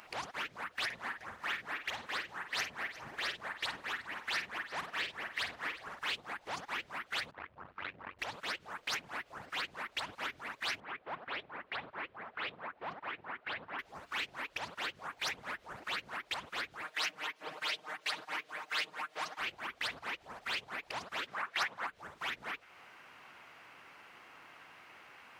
granular ambience 4 marchband
An imitation of Justin Masson's Wolfpack Marching Band. This was created entirely with granulab. It attempts to recreate an artifical interpretation of Jaymo's; AKA "French Pimp of Palmaire's" old marching band jams.